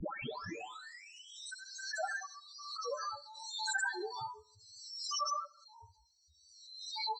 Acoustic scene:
kitchen